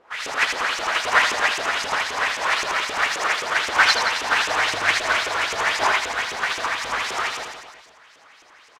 Medium heavy rain
ambiance, ambience, ambient, atmo, atmos, atmosphere, background, background-sound, field-recording, rain, soundscape, weather